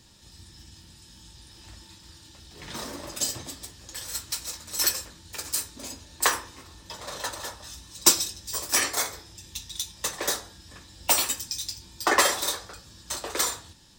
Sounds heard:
cutlery dishes, running water, wardrobe drawer open close